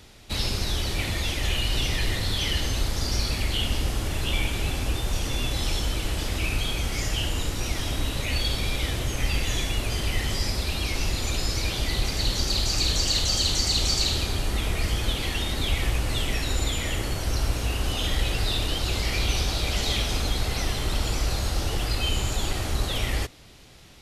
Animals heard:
Common Yellowthroat, Gray Catbird, Northern Cardinal, Ovenbird